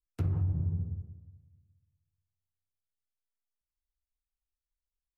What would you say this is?
I mixed several of my recordings which had a 'bang' feel to them, and processed them with reverb, bass boost, and some other effects.
bang, drum, drums, echo, reverb